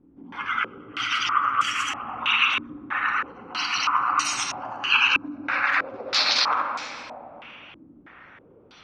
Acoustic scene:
restroom